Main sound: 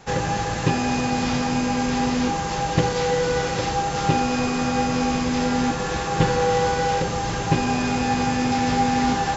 slide rail